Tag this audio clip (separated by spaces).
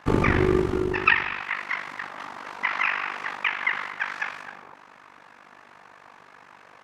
kanaalzone Ghent phone nature mix industry rural alarm